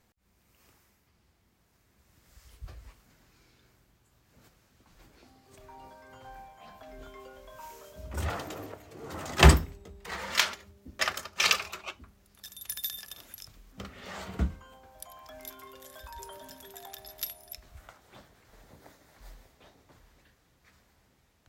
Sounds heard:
keychain, phone ringing, wardrobe drawer open close